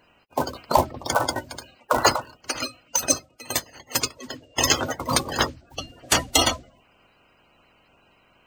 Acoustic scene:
kitchen